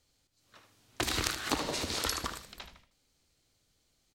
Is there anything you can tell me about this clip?
03 crash into a crate
Cat crashing into a crate